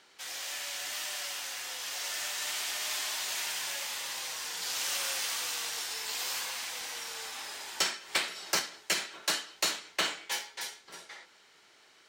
Welding and Hammering
Welding of metal along with the hammering of the metal being welded.